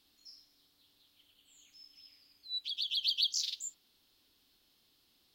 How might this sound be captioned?
Leppälinnun laulua, metsä. Taustalla kauempana muita lintuja. (Phoenicurus phoenicurus).
Paikka/Place: Suomi / Finland / Vihti
Aika/Date: 18.05.2000